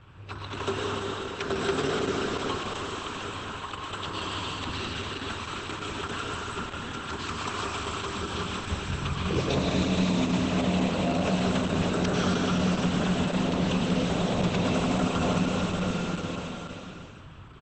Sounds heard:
keyboard typing, running water